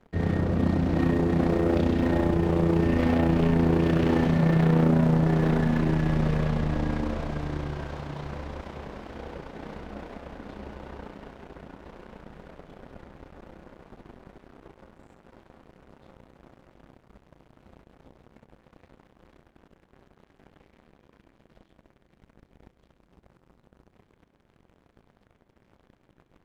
A helicopter passes above my house around five o'clock p.m. on the sixteenth of June 2007 in Amsterdam. Recorded with an Edirol cs-15 mic plugged into an Edirool R09,
street, noise, engine, field-recording, helicopter